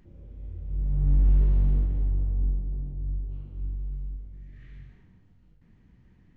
Hell's Foundation D
What would Hell's foundation sound like ?
large, movement, foundation, hell